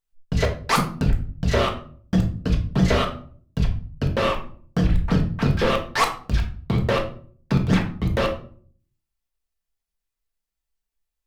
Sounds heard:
scratching (performance technique), musical instrument, music